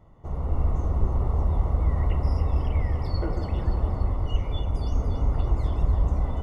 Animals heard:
Eastern Kingbird, Gray Catbird